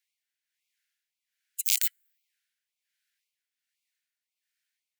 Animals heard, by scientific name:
Incertana incerta